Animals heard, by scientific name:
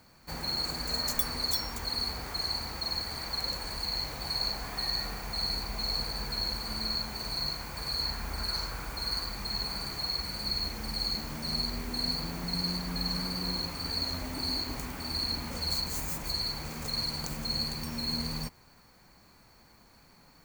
Gryllus campestris